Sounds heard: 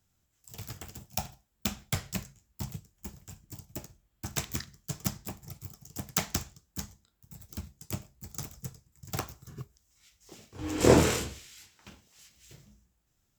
footsteps, keyboard typing